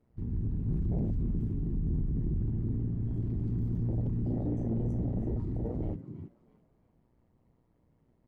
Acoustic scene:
bus